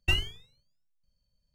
STAB 018 mastered 16 bit
An electronic percussive stab. A little electronic pitch sweep. Created
with Metaphysical Function from Native Instruments. Further edited
using Cubase SX and mastered using Wavelab.
electronic, percussion, short, stab